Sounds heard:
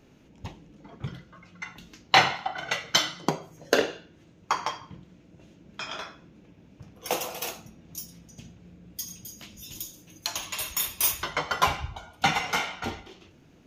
cutlery dishes, footsteps